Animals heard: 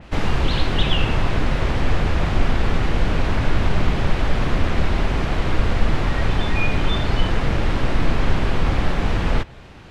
Hermit Thrush, Red-eyed Vireo